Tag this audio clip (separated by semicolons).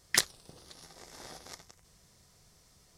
snap; click; match-strike